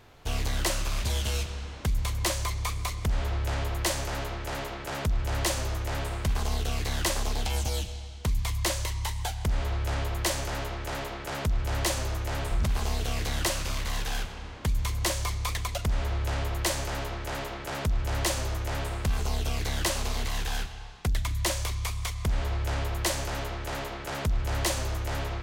Epic Trap Loop
Track: 50
Genre: Trap Beat
Just trying trap genre. I'm using free cymatics trap starter sample pack.